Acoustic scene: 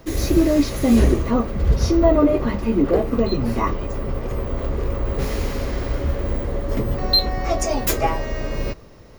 bus